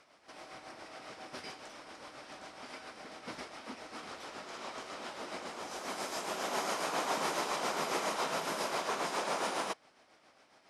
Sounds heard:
subway and metro and underground, rail transport, vehicle